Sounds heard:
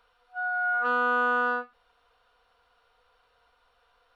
wind instrument and woodwind instrument, musical instrument, music